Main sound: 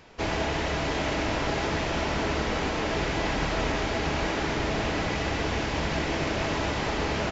fan